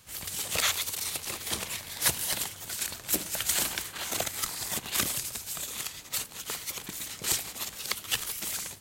FXSaSc Moving Soft Plants Leaves Close ASMR 1
Moving Soft Plants Leaves Close ASMR 1
Recorded with Zoom H6, XY